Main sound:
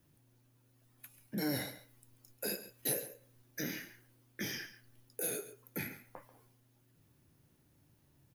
throat clearing